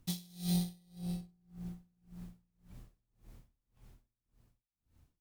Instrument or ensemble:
mbira mavembe (gandanga)